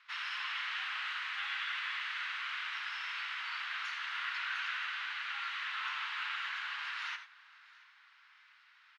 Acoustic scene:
subway station